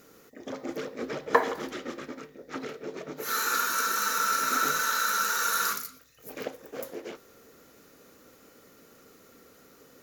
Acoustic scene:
restroom